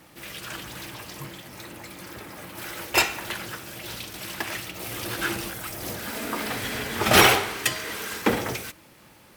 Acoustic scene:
kitchen